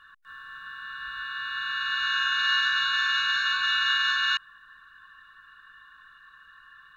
Medium, high pitch resonating hum.